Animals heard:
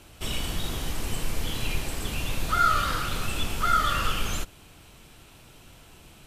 American Crow, Black-and-white Warbler, Red-eyed Vireo, Scarlet Tanager, Veery